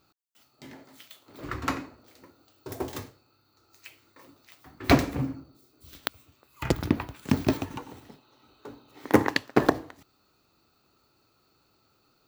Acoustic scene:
kitchen